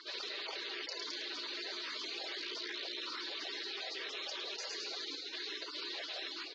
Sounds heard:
footsteps